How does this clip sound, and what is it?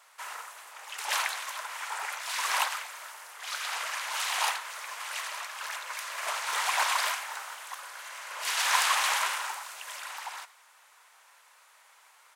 20130405 soft.waves.13
soft waves splashing on the beach at Pehoe Lake (Torres del Paine National Park, Chile)